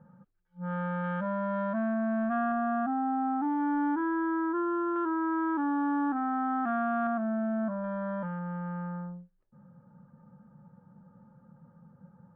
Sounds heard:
wind instrument and woodwind instrument, musical instrument, music